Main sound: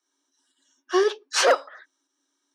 sneeze